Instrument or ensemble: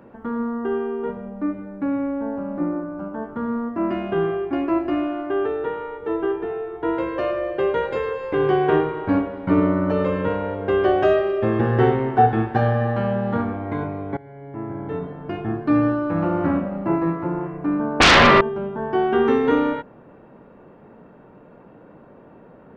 solo piano